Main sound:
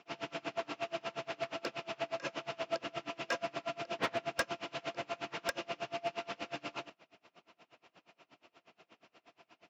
valve